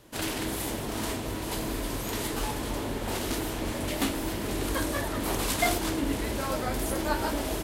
in the queue ...